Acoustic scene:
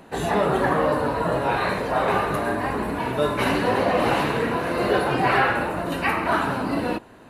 cafe